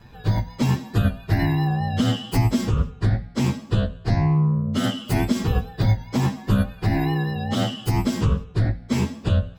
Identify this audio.
Hip-Hop Loop #2
A hip-hop/rap loop made in FL Studio.
2021.
beat, drums, funky